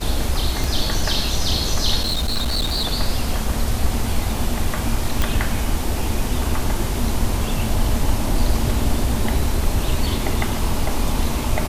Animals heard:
Black-throated Blue Warbler, Eastern Wood pewee, Ovenbird, Red-eyed Vireo